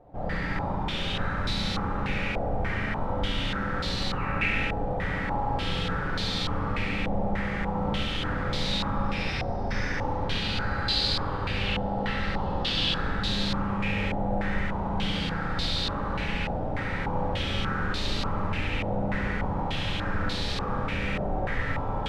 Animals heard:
Black-throated Blue Warbler, Eastern Wood pewee, Ovenbird, Pine Warbler, Veery